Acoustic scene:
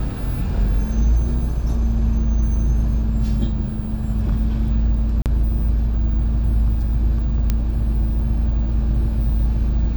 bus